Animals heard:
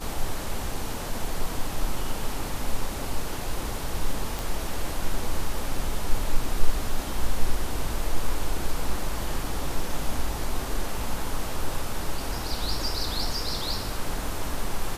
Common Yellowthroat